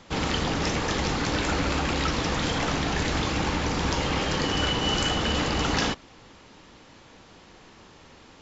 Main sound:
pump